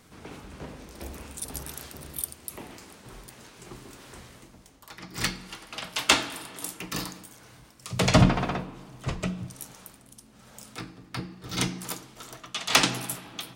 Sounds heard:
door open close, footsteps, keychain